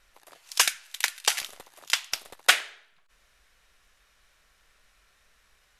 JBF Squirrel Climb